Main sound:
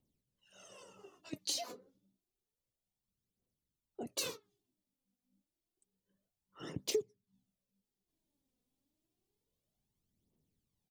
sneeze